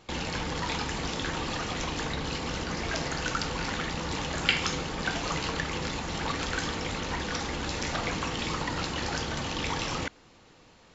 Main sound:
pump